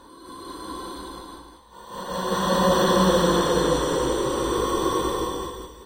Scary ghost/spirit breathing
A creepy/scary breathing sound from a ghost or spirit of some sort.
This sound was just short breaths and moans into my microphone paulstretched and edited in to this frightening sound.
Also, please tell me where you've used this sound in the comments, I'd really like to see where this sound has been used! Thanks!